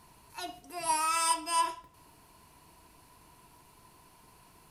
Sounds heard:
speech, human voice